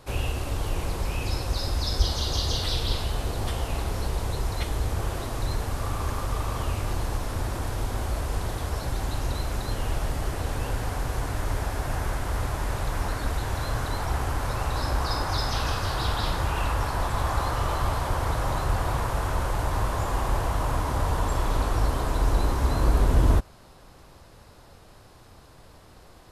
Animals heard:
American Goldfinch, Common Grackle, Great Crested Flycatcher, Northern Waterthrush, unidentified bird